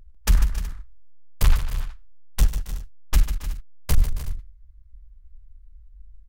From ancient time to the present time, punching fists is the classic combat style against evil-doers!
(Recorded with Zoom H1, Mixed in Cakewalk by Bandlab)
Bass, Damage, Deep, Fight, Fighting, Impact, Kick, Punch